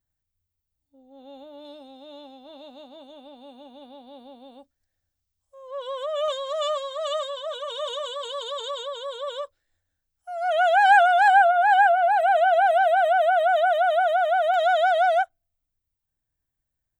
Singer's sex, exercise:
female, long tones